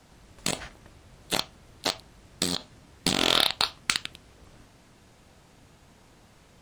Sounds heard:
fart